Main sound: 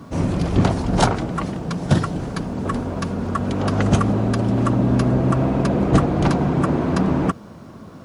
car